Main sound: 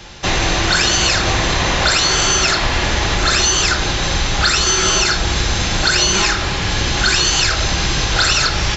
slide rail